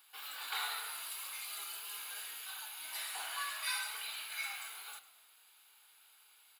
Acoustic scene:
crowded indoor